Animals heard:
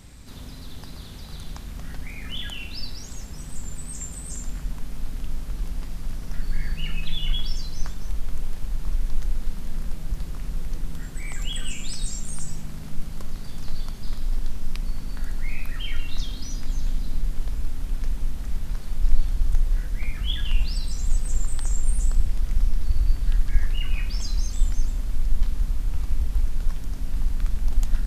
Black-throated Green Warbler, Blackburnian Warbler, Ovenbird, Swainson's Thrush